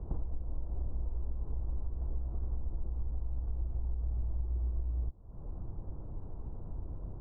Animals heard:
American Redstart, Ovenbird